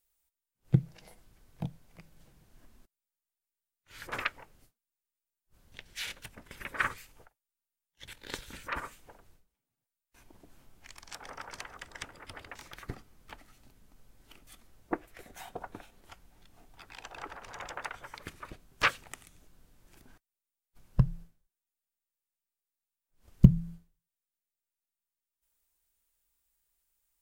Book Pack
The sounds of a large leatherbound book.
Actions:
1. Picking up
2. Flipping page one by one
3. Flipping through multiple pages
4. Closing the book
book, closing, page, pick, turn